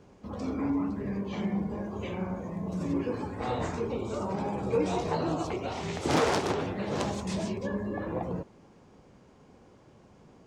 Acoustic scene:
cafe